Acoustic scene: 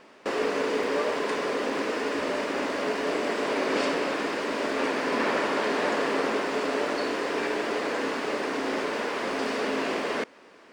street